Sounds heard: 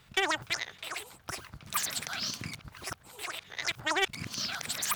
conversation, speech, human voice